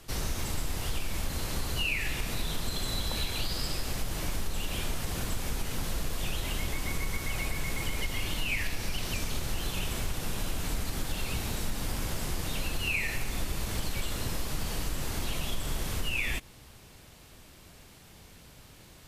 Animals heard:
Black-throated Blue Warbler, Eastern Wood pewee, Pileated Woodpecker, Red-eyed Vireo, Veery, Winter Wren